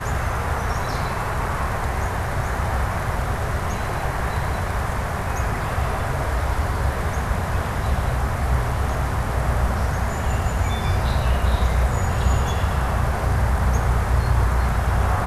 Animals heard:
Northern Cardinal, Song Sparrow